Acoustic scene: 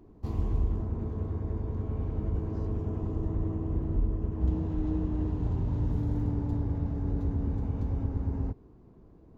car